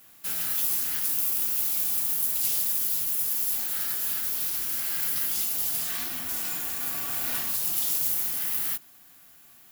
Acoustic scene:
restroom